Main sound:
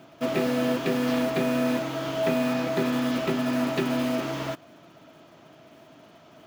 slide rail